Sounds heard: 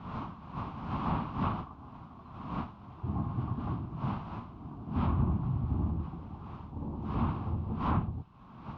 thunder, thunderstorm